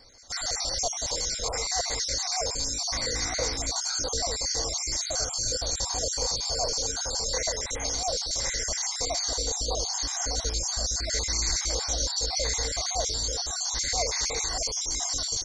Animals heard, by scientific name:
Boana albopunctata, Boana lundii, Dendropsophus cruzi, Physalaemus cuvieri